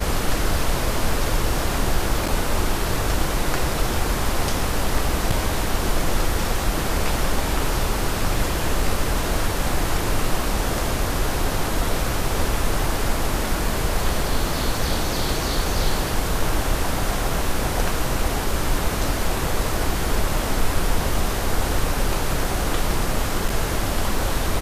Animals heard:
Ovenbird